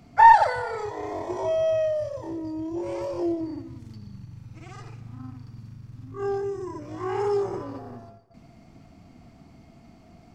Processed Exuberant Yelp Howl 4
This is a processed version of the Exuberant Yelp Howl in my Sled Dogs in Colorado sound pack. It has been time stretched. The original sound file was the happy cry of an Alaskan Malamute. Recorded on a Zoom H2 and processed in Peak Pro 7.
bark, dog, howl, husky, Malamute, moan, sled-dog, time-stretched, wolf, yelp